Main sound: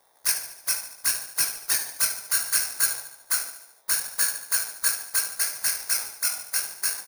bird chirp